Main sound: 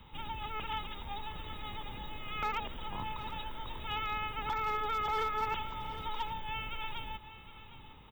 mosquito